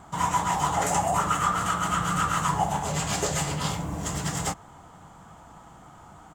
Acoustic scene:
restroom